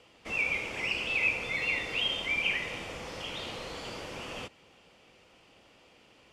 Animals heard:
Black-throated Blue Warbler, Hermit Thrush, Red-eyed Vireo, Rose-breasted Grosbeak